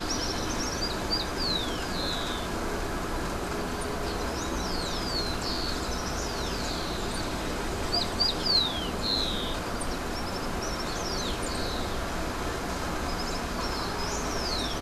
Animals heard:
Rufous-collared Sparrow